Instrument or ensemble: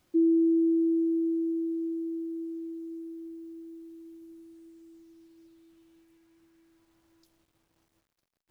vibraphone